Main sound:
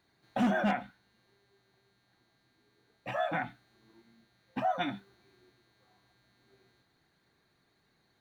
cough